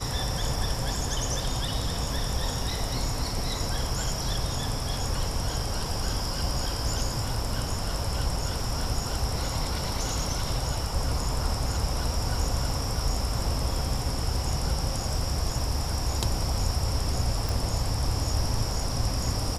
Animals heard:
Black-capped Chickadee, unidentified bird